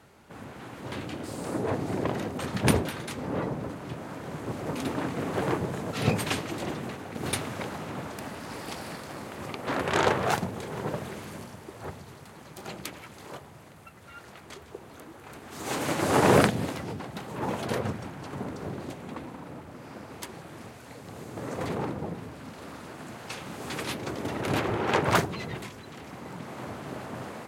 Sailing Ambience - Low Wind
Soundscape recording during a sailing trip. In this example, the wind was low so the sail was rarely full and instead flops lazily from side to side. This was the focus of this recording but of course a range of other sounds - waves, creaks, clanks - are heard also.
This was recorded using a Rode NT4 (in a Rycote WS4 blimp) into a Sony PCMD50 in 2007. I was lying on my back with my head against the mainmast and the microphone pointing up in the direction of the mainmast to try and capture the left-right movement of the sail's boom in the stereo image.
The boat's name is Rún na Mara which translates from Irish to 'Secret of the Sea'. The recording was made somewhere along the west coast of Scotland.
boat, rigging, sea